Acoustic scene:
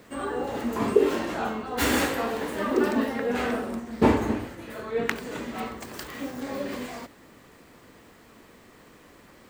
cafe